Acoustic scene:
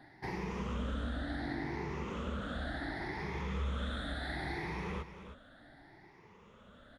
street